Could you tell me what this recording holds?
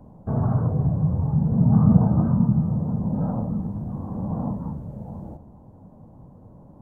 Tornado Left To Right
A stereo field-recording of an RAF Tornado flying from left to right at a considerable distance from the mics. Rode NT-4 > FEL battery pre-amp > Zoom H2 line in.
aircraft, raf, tornado, royal-air-force, jet, xy, stereo, field-recording, fighter